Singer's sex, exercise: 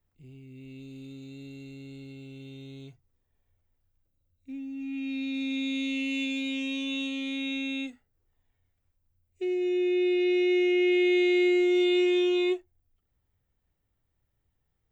male, long tones